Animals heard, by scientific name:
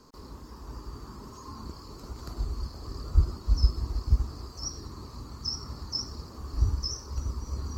Nemobius sylvestris